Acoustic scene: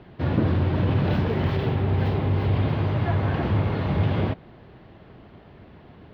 bus